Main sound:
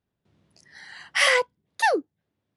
sneeze